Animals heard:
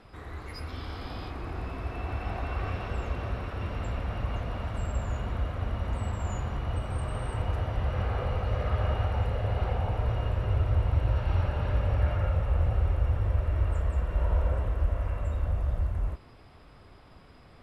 Red-winged Blackbird, Tufted Titmouse